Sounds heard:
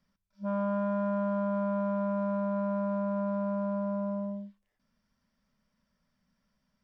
wind instrument and woodwind instrument, musical instrument, music